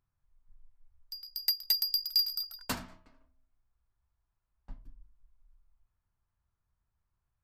Bell, ringing, ring
Bell, ringing